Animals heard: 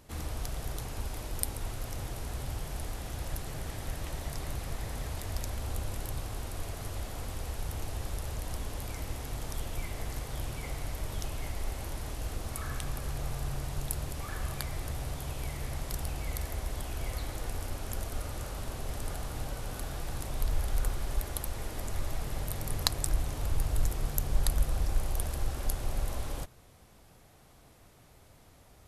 Northern Cardinal, Red-bellied Woodpecker